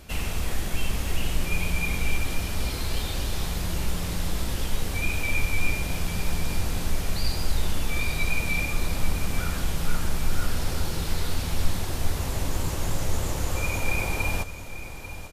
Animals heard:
American Crow, Black-and-white Warbler, Eastern Wood pewee, Scarlet Tanager, Tufted Titmouse